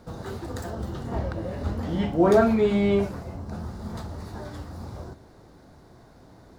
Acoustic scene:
crowded indoor